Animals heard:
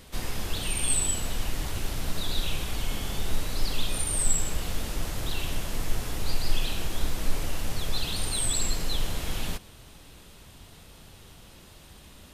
American Robin, Common Yellowthroat, Eastern Wood pewee, Ovenbird, Red-eyed Vireo